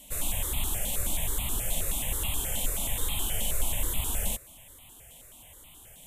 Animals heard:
Blue Jay